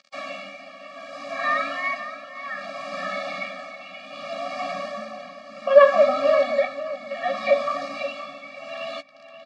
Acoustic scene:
cafe